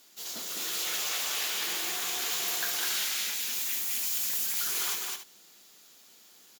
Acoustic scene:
restroom